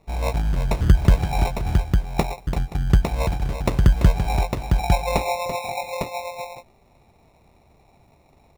SMOOTH VIBE MUSIC LOOP
musicloop, keys, drums, loop, snipet, beat, vibe, smooth, music, band, bass